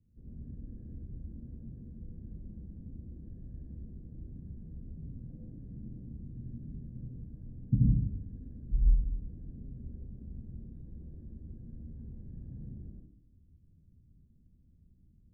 Amazon jungle day crickets birds and frogs from boat on river great spread1
Amazon jungle day crickets birds and frogs from boat on river great spread
Amazon, birds, crickets, day, frogs, jungle